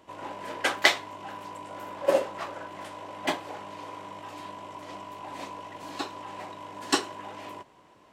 the sound of a fairly quiet kitchen with one person in it where the recorder was placed near a fishes water tank